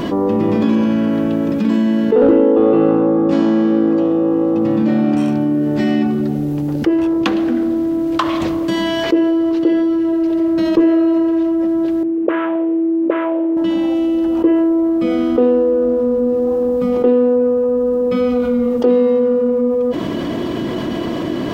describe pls
guitar-tuning
tuning guitar by piano
guitar, piano, tuning